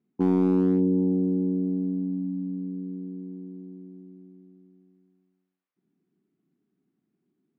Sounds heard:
bass guitar, guitar, plucked string instrument, musical instrument, music